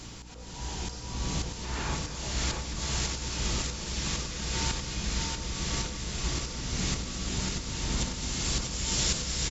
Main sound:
valve